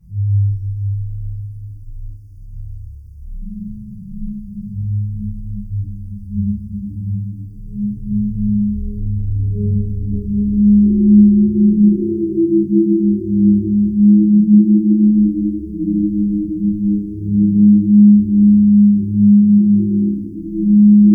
Alien Sound 3
I created these using just my voice recorded with my laptop mic and wavpad sound editor. I needed some alien type sounds for a recent project so I created these. Enjoy!
Alien-Power-Surge, Alien-Beam-Transport, Alien-Hyperdimensional-Drive